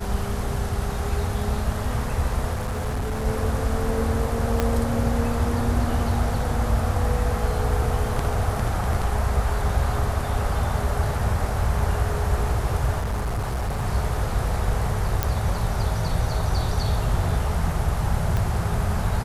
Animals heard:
Ovenbird